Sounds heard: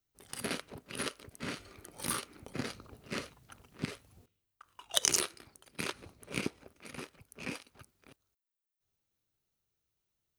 chewing and mastication